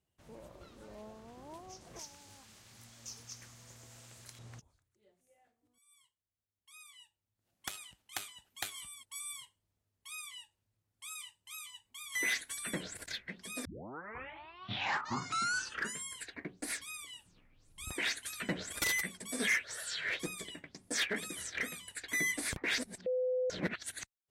SonicPostcard HD Ben&Xan
Here is Ben & Xan's composition. It is also a almost a combination of an abstract piece of sound art and the a sonic postcard concept. I think they have used some of their mySounds in here which was not the idea, but regardless, it is a really interesting mix of sounds, some of which have had effects put on them and others which don't. Have a listen and see what you think. Can you identify the sounds?
Ben, humprhy-davy, UK